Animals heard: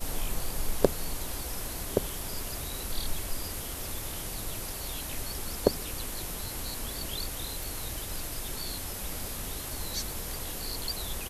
Eurasian Skylark, Hawaii Amakihi